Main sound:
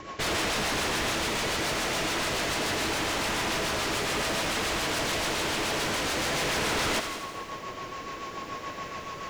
fan